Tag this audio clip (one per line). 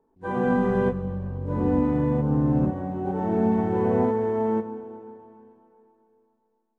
Ambient
Church
Dark
Orchestra
Organ